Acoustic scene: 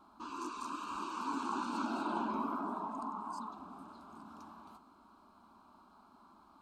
street